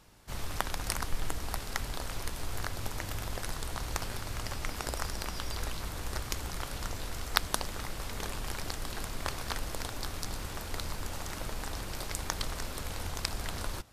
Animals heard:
Golden-crowned Kinglet, Yellow-rumped Warbler